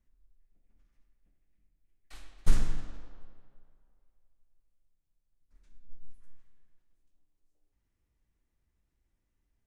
Recorder: Fostex FR-2
Mic(s): 2x Audix SCX-1 O (Omni)
Mic Position(s): about 15cm from L/R walls of a 1.5m wide, but long hallway; 2m away from door; about 1.5m height; 'outside'
Opening and closing of a heavy metal door (with big, heavy security glass inserts) within a long (flat concrete) hallway.
This recording was done on the 'outside', meaning that the door swings away from the mics while opening.
Also see other recording setups of same door within package.
door, metal